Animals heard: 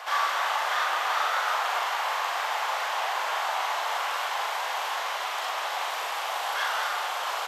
American Crow